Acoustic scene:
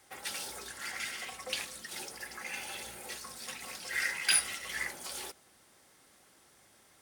kitchen